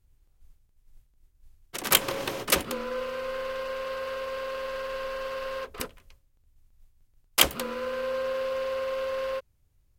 Scanner Init-edit
This is a collection of sounds from a sampling session of my new scanner/printer combo. There are lots of percussion snaps, and motors/servos winding up. The same basic procedures are more or less repeated in several mic positions (front, back, side) so some sounds are more articulated than others. Recorded with an Edirol R-09